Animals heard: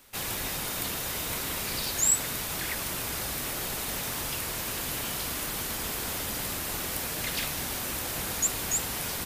Red-cheeked Cordonbleu